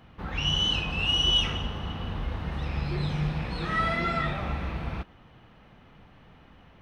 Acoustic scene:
street